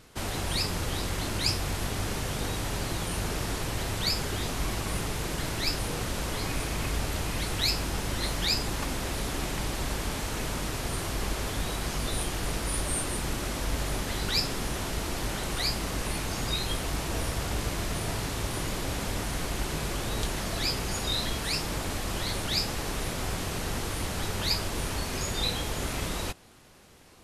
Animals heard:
Azara's Spinetail, Orange-billed Nightingale-Thrush